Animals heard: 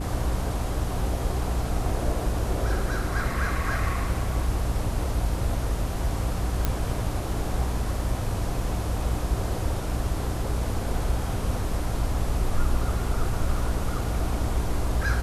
American Crow